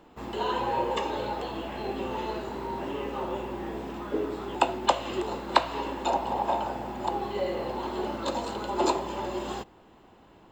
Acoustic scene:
cafe